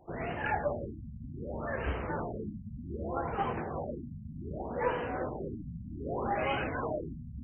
Busy Dinner in the Street Conversation sounds in Lisbon Portugal
Recorded this from my 2nd floor balcony in Lisbon, Portugal. It closely overlooked a small street in which restaurants had set up outside dining. Many people were out this evening, eating, talking and laughing.
Dinner, night, conversation, Lisbon, nighttime, balcony, outside, laughing, plates, Portugal, talking, busy, street, silverware